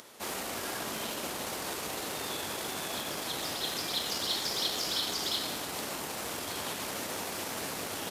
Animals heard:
Blue Jay, Ovenbird, Red-eyed Vireo